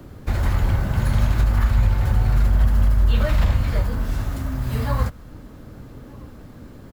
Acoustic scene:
bus